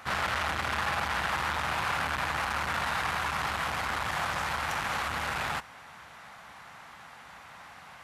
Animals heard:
Gray Catbird